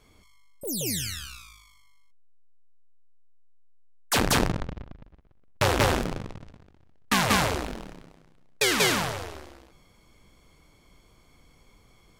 Laser compilation 05
Created using the Korg Electribe 2 (the synth variant) analogue modeling synthesis engine and FX.
If you don't like the busywork of cutting, sorting, naming etc., you can check out this paid "game-ready" asset on the Unity Asset Store:
It's always nice to hear back from you.
What projects did you use these sounds for?
action, arcade, blast, blaster, classic, electronic, fire, game, gun, laser, lo-fi, phaser, retro, science-fiction, Sci-Fi, ship, shoot, shooting, short, shot, simple, space, spaceship, synthetic, video-game, weapon, zap